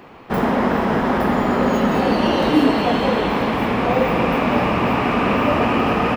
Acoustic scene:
subway station